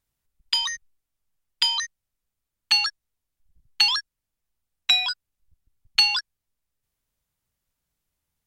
8bit110bpm-16
The 8 Bit Gamer collection is a fun chip tune like collection of comptuer generated sound organized into loops
loop, 8bit